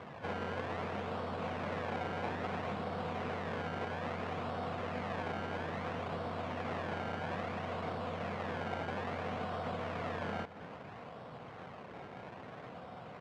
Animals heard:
Red-winged Blackbird